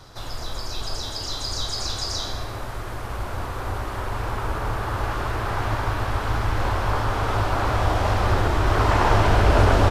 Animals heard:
Ovenbird